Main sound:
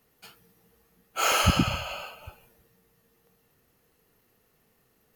sigh